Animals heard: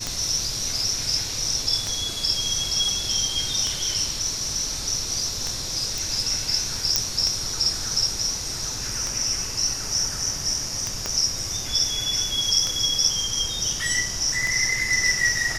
Amazonian Grosbeak, Black-faced Antthrush, Buff-breasted Wren, Thrush-like Wren